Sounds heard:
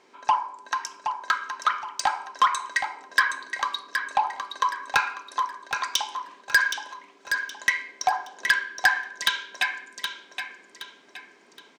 drip, rain, water, liquid